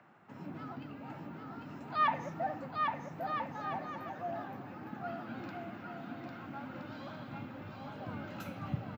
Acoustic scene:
residential area